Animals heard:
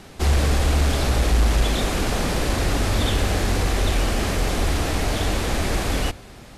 Red-eyed Vireo